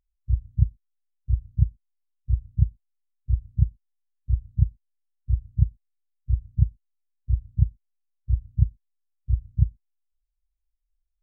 Human heartbeat, almost 61 beats per minute.
heartbeat, stethoscope, blood, heart, heart-beat, bits, body, kHz, beat, human, 32, 48, stereo